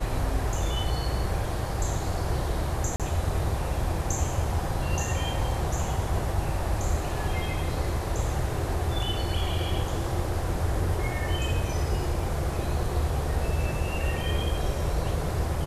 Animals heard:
Northern Cardinal, Wood Thrush